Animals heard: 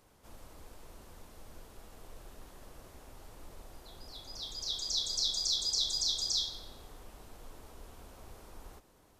Ovenbird